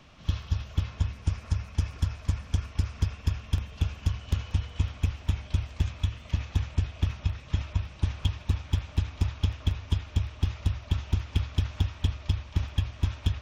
The sound of my 1970 Royal Enfield Bullet.
Motorcycle, Idling, Bike, Start, Bullet, Enfield, Royal, English, India, Vintage, Old